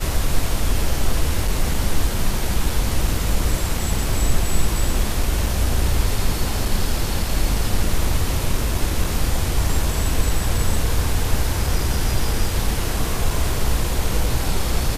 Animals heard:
Dark-eyed Junco, Golden-crowned Kinglet, Yellow-rumped Warbler